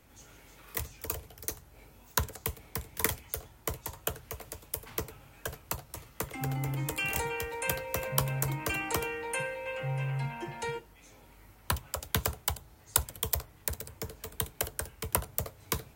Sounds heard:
keyboard typing, phone ringing